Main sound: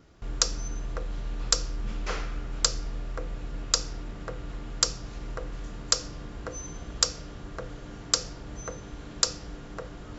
valve